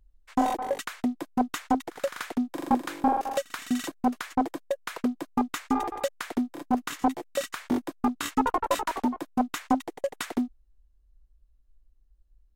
16bit Computer music loop originaly made for hardtek music. blips and blops.
180-bpm, loop, music-loop, naive, stupid, techno